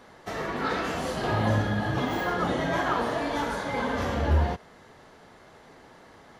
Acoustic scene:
crowded indoor